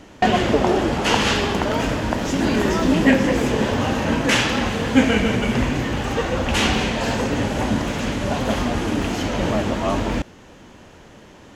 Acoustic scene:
crowded indoor